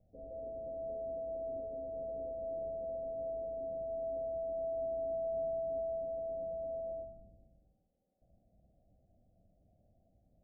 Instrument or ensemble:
violin